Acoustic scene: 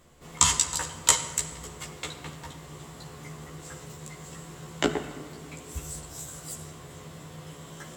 kitchen